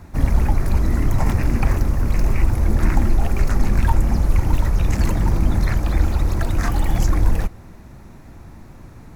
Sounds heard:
stream, bird, wild animals, animal, water